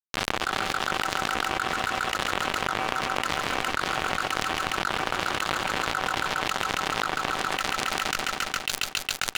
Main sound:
valve